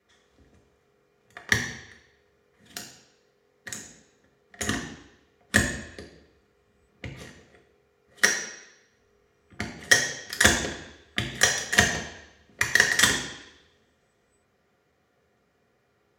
umbrella clicks and clacks
A sound of an umbrella handle expanding and retracting, making clicking sounds.
Great for Foley and sound design.
Recorded with a Tascam TM-80 in a non sound proofed room, without an anti-pop filter.
The umbrella was fairly close from the mic during recording.
The post-processing was minor, just an EQ to cut out some of the superfluous low frequencies.
You can mention me if you like to, or give a link to the project containing this sound, but that's totally up to you.
clack, click, close, closing, expand, expanding, foley, handle, metal, open, opening, retract, retracting, umbrella